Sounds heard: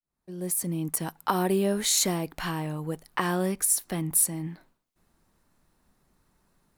female speech and woman speaking, speech, human voice